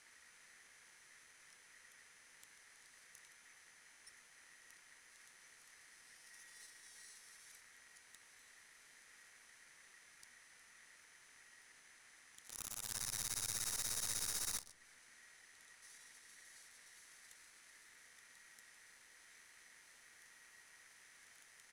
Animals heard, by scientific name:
Omocestus antigai